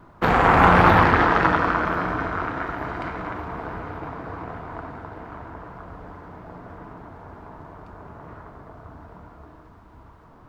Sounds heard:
car passing by, car, motor vehicle (road), vehicle